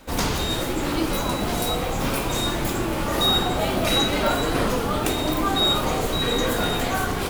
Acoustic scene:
subway station